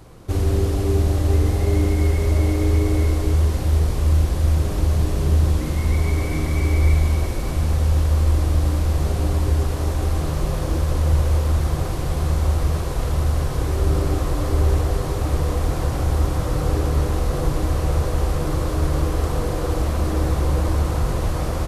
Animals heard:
Pileated Woodpecker